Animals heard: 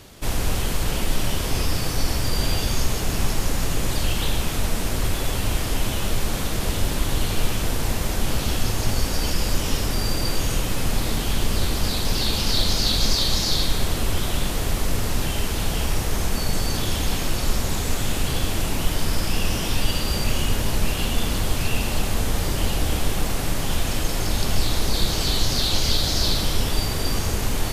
Black-throated Green Warbler, Great Crested Flycatcher, Nashville Warbler, Ovenbird, Red-eyed Vireo